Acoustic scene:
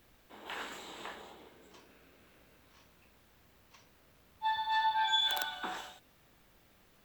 elevator